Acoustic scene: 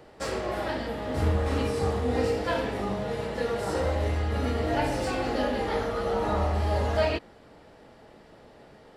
cafe